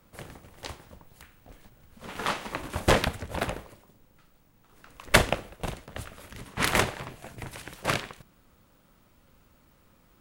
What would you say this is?
opening a plastic bag. several movements and speeds.
Recorded using Zoom H4N
plastic, opening, bag, a, household